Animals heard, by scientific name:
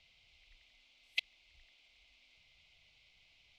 Poecilimon affinis